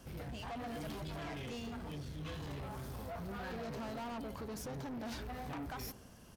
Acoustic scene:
crowded indoor